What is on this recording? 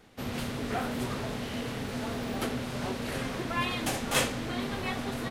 MHFW Foley Kitchen
Working in the kitchen of a restaurant
noise-bed, background, kitchen, sound-effect